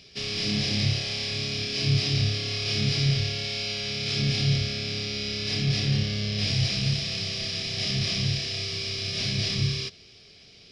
2 guitar goove loop 1
i think most of thease are 120 bpm not to sure
1, groove, guitar, hardcore, loops, rythem, rythum, thrash